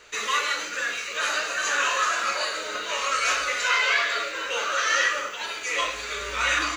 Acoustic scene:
crowded indoor